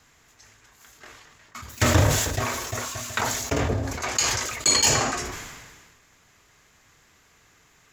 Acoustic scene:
kitchen